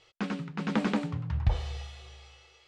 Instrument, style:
drum kit, soul